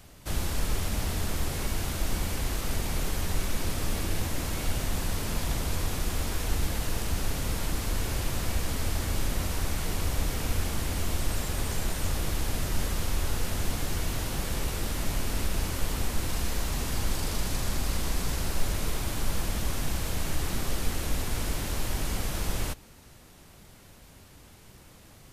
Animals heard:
Blackburnian Warbler